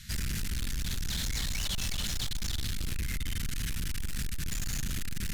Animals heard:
Black-capped Chickadee, Black-throated Green Warbler, Ovenbird, Swainson's Thrush, Wood Thrush